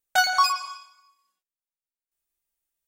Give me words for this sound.
GUI Sound Effects